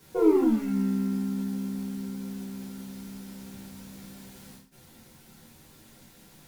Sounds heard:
guitar, plucked string instrument, musical instrument, music